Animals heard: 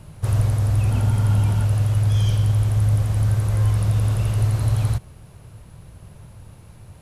Blue Jay